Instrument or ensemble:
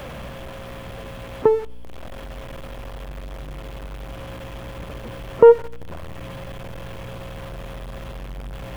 electric guitar